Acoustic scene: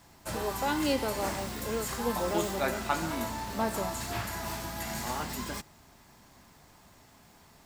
restaurant